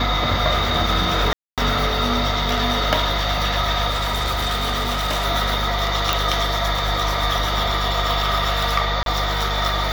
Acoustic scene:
restroom